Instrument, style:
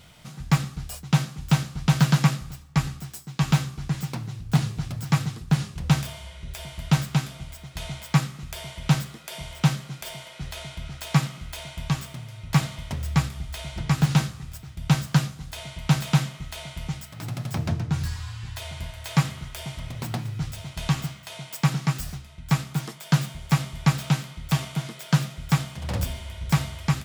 drum kit, latin